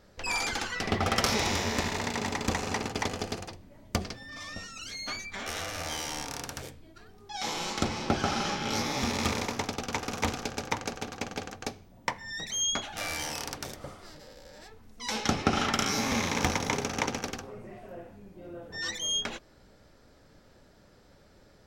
wood door closet or spring screen door open close creak slow ship hull list +bg voices
close, closet, creak, door, hull, list, open, or, screen, ship, slow, spring, wood